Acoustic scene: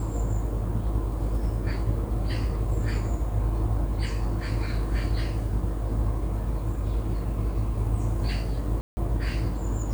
park